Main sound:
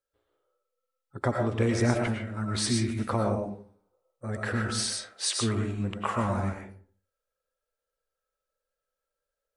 speech